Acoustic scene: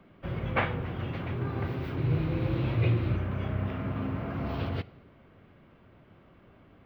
bus